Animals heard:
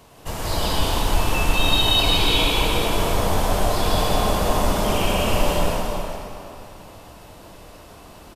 Hermit Thrush, Red-eyed Vireo